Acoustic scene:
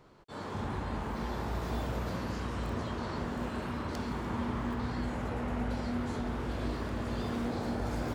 street